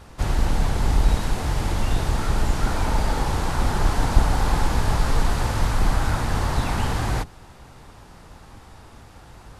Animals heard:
Gray Catbird